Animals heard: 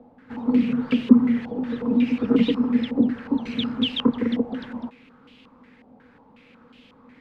Scarlet-chested Sunbird